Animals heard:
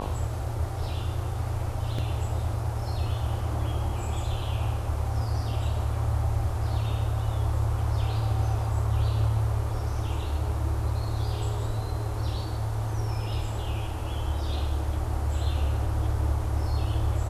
Eastern Wood-Pewee, Red-eyed Vireo, Scarlet Tanager, unidentified bird